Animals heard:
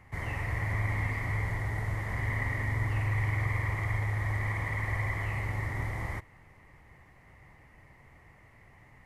Veery